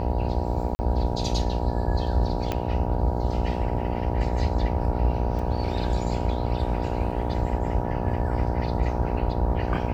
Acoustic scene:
park